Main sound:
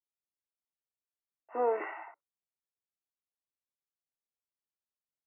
sigh